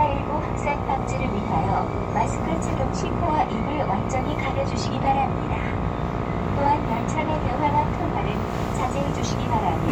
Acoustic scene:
subway